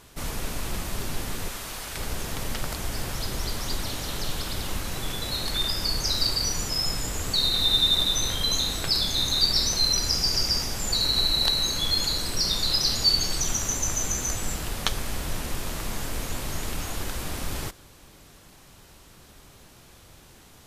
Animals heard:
Black-and-white Warbler, Northern Waterthrush, Winter Wren